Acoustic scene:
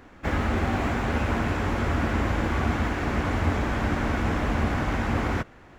subway station